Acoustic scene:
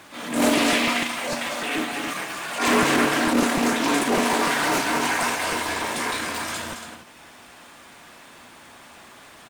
restroom